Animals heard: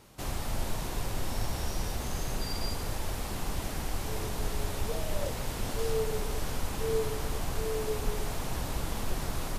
Black-throated Green Warbler, Mourning Dove